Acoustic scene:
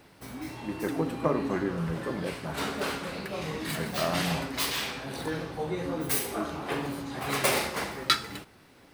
crowded indoor